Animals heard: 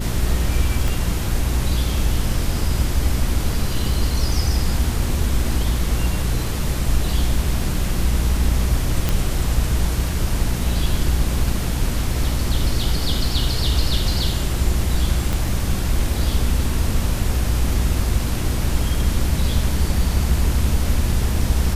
Black-throated Green Warbler, Golden-crowned Kinglet, Hermit Thrush, Ovenbird, Yellow-bellied Flycatcher, Yellow-rumped Warbler